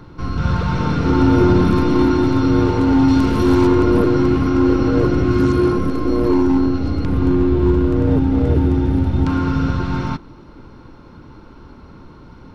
Weird drone with glitches and other things going on to make it more interesting.